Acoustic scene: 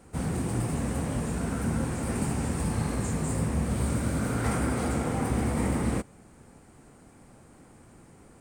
subway station